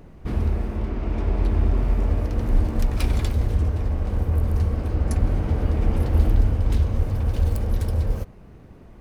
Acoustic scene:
car